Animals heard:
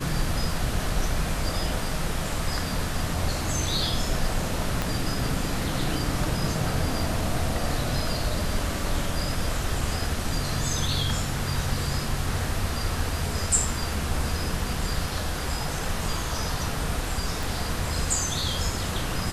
Rufous-capped Warbler